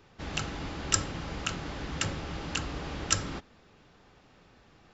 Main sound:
valve